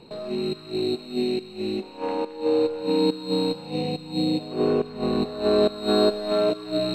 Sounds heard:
piano, keyboard (musical), musical instrument, music